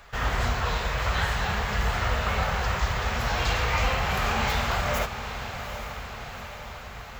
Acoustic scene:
crowded indoor